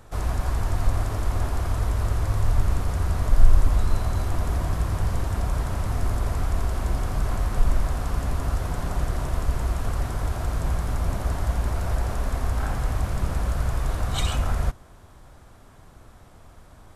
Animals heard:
Common Grackle